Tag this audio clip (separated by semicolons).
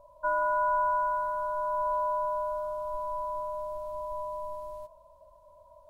bells; chimes; decca-tree; music; orchestra; sample